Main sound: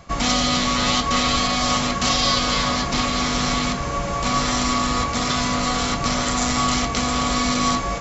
slide rail